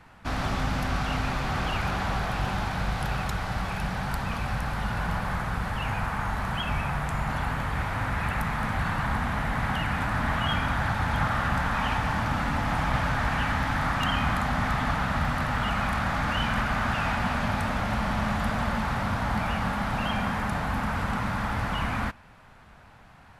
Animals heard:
American Robin